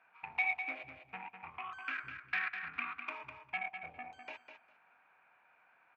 Regular, weighing, quite hypnotic industrial loop. Some harmonic notes around Cm7b5. 100 bpm.
ambient, filtered, rythm, percussion, resonant, dark, loop, processed, machine